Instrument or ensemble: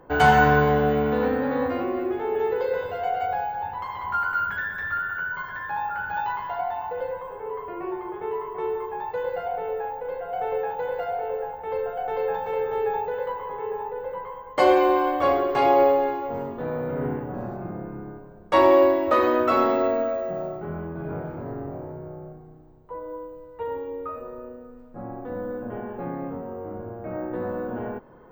solo piano